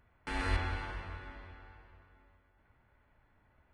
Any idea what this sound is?
UI Wrong button3
game button ui menu click option select switch interface
button, click, game, interface, menu, option, select, switch, ui